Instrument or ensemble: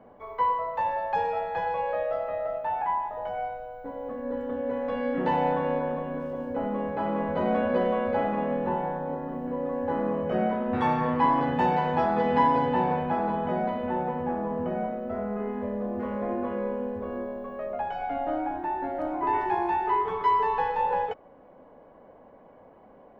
solo piano